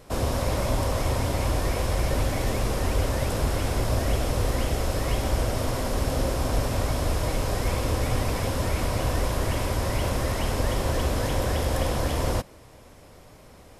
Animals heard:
Northern Cardinal